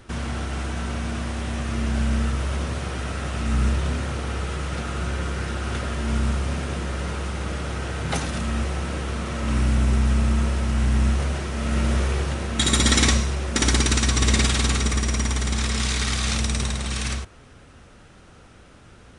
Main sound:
jackhammer